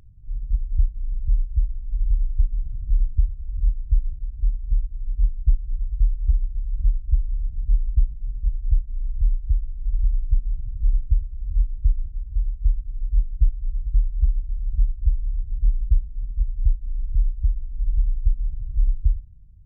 Sound of human heartbeats. Sound recorded with a ZOOM H4N Pro.
Son de battements de cœur humain. Son enregistré avec un ZOOM H4N Pro.
blood, body, breath, heart, heart-beat, heartbeat, human, irregular, monitor, natural, organic, sound, stethoscope